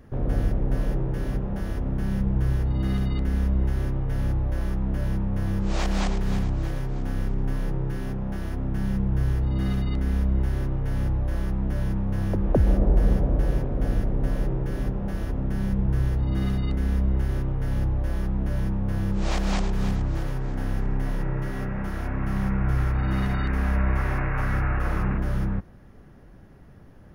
A very dark and intense loop with digital sounding beep. Kinda like your in the hospital awaiting the worst to happen.